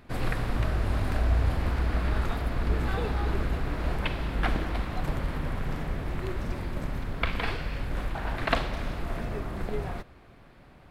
Content warning
Place de la Reunion,
normally a very lively place....
has been very quite...with some guy yelling out of the window.
My recordings is just after the daily applause for the people who help in these hard days of covid 19
n.b. this is a BINAURAL recording with my OKM soundman microphones placed inside my ears, so for headphone use only (for best results)